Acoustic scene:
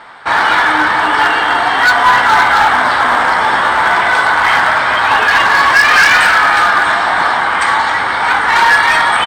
residential area